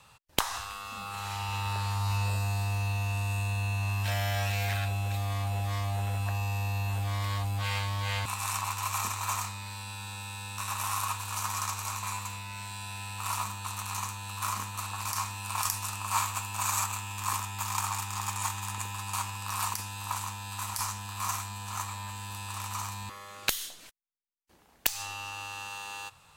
Hair Clippers / Hair-cut with Clippers. In hand and in use.